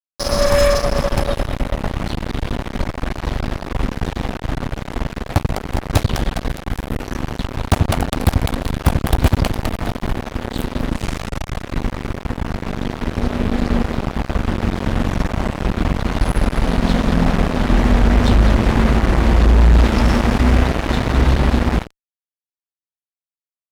0214 Park Canovas
Birds, traffic, people talking Spanish and walking.
20120324
caceres, spanish